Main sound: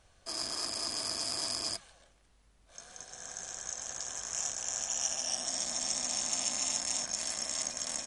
power drill